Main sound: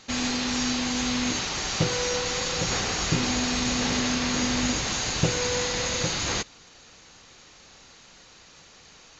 slide rail